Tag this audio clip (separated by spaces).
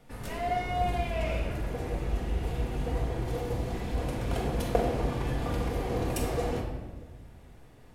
japanese japan subway field-recording tokyo seller